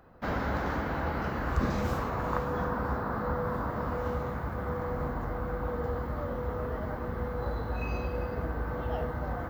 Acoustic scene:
residential area